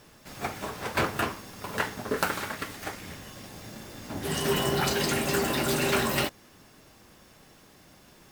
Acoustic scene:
kitchen